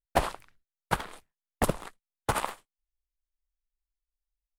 Hiking Boot Footsteps on Gravel
Four footsteps on crunchy gravel with hiking boots. Each step is separated by about 250 ms of silence.
Recorded with a H4n Pro 06/06/2020.
Edited with Audacity.
step, field-recording